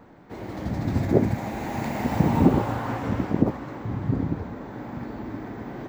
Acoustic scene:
street